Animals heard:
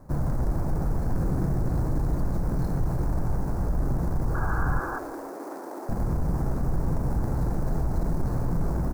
Ovenbird, Winter Wren